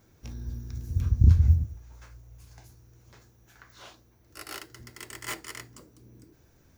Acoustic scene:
kitchen